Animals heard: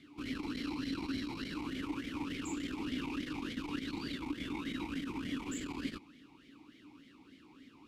Chipping Sparrow, Eastern Wood pewee, Pine Warbler, Unknown